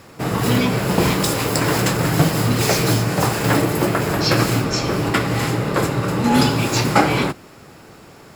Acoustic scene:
elevator